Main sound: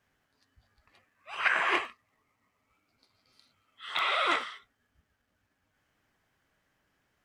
sniff